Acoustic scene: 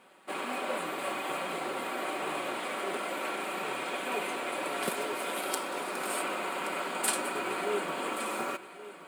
subway